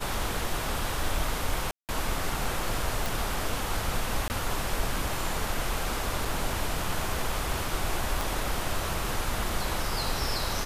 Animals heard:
Black-throated Blue Warbler